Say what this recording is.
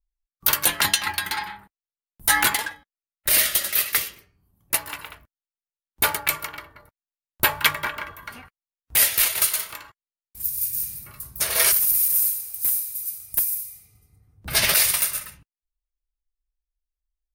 Bike Crash MEDLEY
Made for a bike crash by dropping various metal tools on asphalt
bike, iron, dropped, percussion, ting, clang, impact, crash, mechanical, metal, metallic, bicycle, accident, dropping